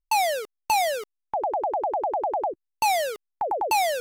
COULEAUD Celia 2021 2022 LaserShots
This sound was entirely created on Audacity. I generated "chirps" at different frequencies and on different duration.
It represents a battle or different laser shots that can be used in different science fiction projects.
gun, laser, videogame, weapon, shot, spaceship, alien, sci-fi, space, science-fiction